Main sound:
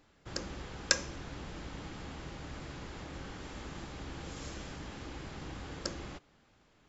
valve